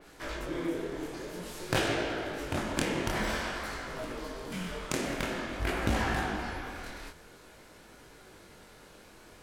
XY recording made with Roland R-26 built-in mics in fight-club gym during training.